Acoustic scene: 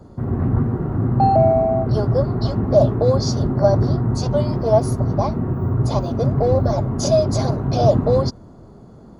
car